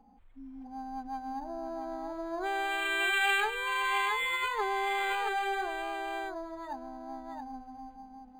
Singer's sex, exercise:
male, arpeggios